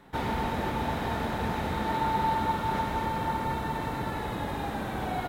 S-Bahn Berlin - train passing by in distance, arriving in station
Train passing by in ca 15m distance, arriving in a station to the far right of the stereo field, departing from there.
arrive, depart, train-station, announcement, railway, train, departing, departure, S-Bahn, platform, railway-station, arrival, rail, trains, Berlin, arriving